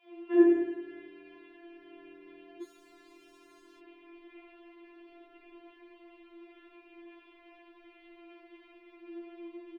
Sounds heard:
piano, keyboard (musical), musical instrument, music